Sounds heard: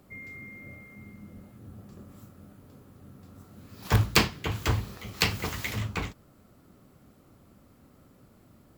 keyboard typing, phone ringing